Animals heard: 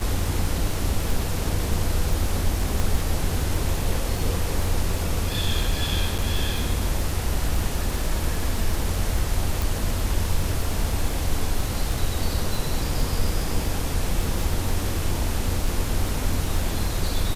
Blue Jay, Winter Wren